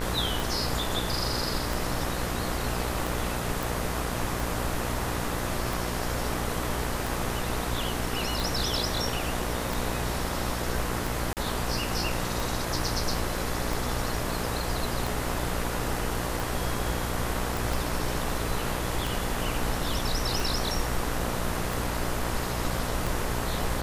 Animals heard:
Fox Sparrow, MacGillivray's Warbler, Mountain Chickadee, Western Tanager, Yellow-rumped Warbler